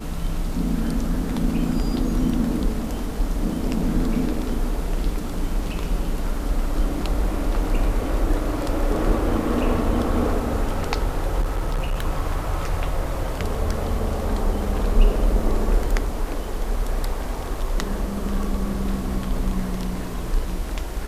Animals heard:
Hermit Thrush